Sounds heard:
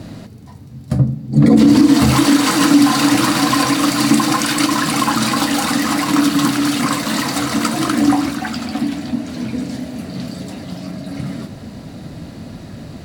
toilet flushing